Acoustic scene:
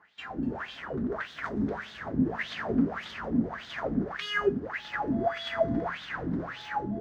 bus